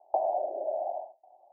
Here's a heap of snapshot samples of the Synare 3, a vintage analog drum synth circa 1980. They were recorded through an Avalon U5 and mackie mixer, and are completely dry. Theres percussion and alot of synth type sounds.